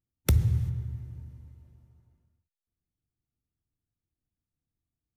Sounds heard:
thump and thud